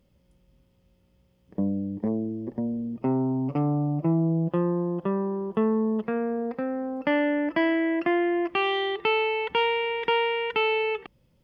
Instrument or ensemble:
electric guitar